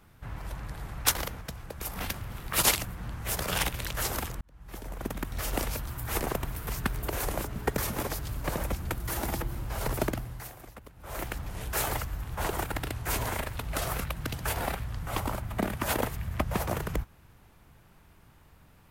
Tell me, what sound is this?
Walking on Snow
nature, field-recording, winter